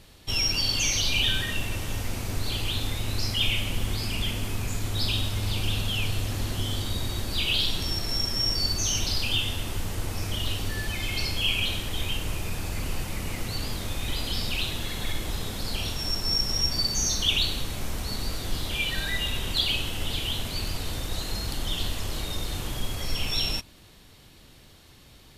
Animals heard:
Black-capped Chickadee, Black-throated Green Warbler, Eastern Wood pewee, Ovenbird, Red-eyed Vireo, Rose-breasted Grosbeak, Veery, Wood Thrush